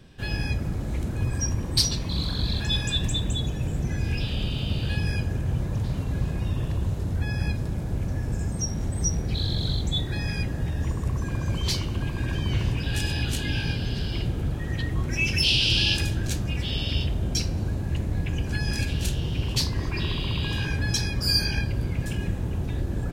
2023 Spring Birds (raw)
Recorded at the side of a lake on easter 2023. You can hear the wind rustling through the trees. Some background noises are audible, including passersby and what sounds like a camera shutter. Birds heard: Blue Jay, Red-winged Blackbird, Song Sparrow, Northern Flicker, Red-Bellied Woodpecker, Northern Cardinal, American Robin, Blue-Grey Gnatcatcher.
Primo EM172 Mic Capsules -> Zoom XYH-5 X/Y Mic Attachment Line In -> Zoom F1 Audio Recorder
ambience, ambient, atmosphere, birds, field-recording, morning, Primo-EM172, spring, wind, woodpecker, zoom-f1